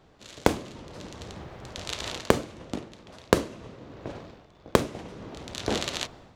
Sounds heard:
fireworks, explosion